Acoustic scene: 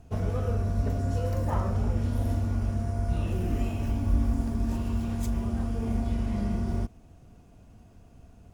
subway station